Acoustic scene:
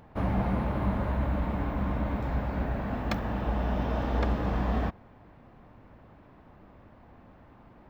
residential area